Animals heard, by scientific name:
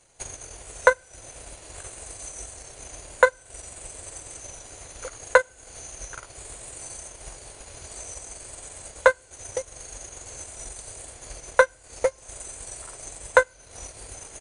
Boana faber